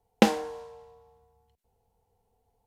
Snare sample - 2015 - 8 Gentle
Snare_sample_-_2015_-_8_Gentle